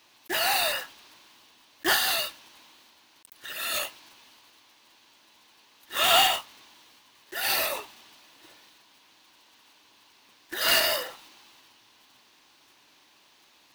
female sharp inhale sounds
Some female inhales recorded for the moment of drowning and getting out of water
breath, breathing, drowning, gasp, horror, inhale